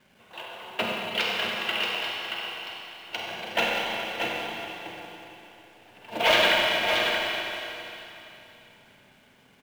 VHS eject
Sound of a VHS tape being ejected.
Eject, Videotape, VHS